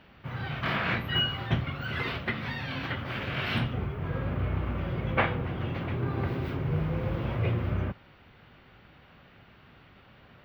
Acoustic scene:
bus